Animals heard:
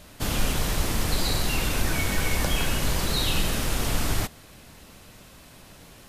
Blue-headed Vireo, Hermit Thrush